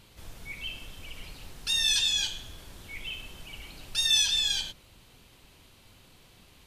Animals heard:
American Robin, Blue Jay, Red-eyed Vireo